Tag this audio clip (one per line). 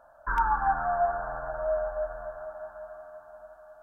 resonance
lead